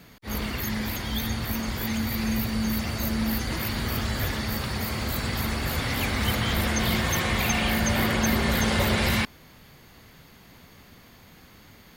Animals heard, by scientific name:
Ornebius kanetataki